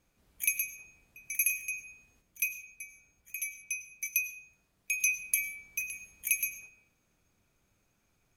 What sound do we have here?
Two small, 20mm diameter reindeer bells mixed into single file. Recorded with Zoom H1
Bell, reindeer, small-bell